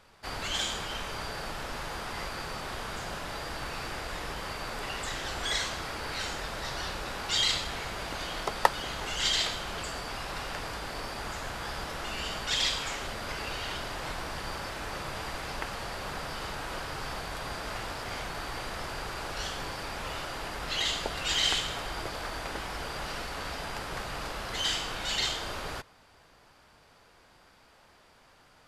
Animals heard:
Crimson-fronted Parakeet